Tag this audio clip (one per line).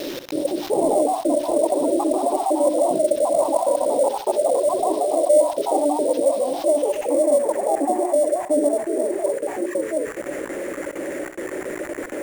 crowd
laughing
walla